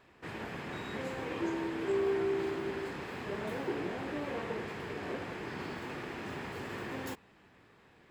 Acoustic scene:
subway station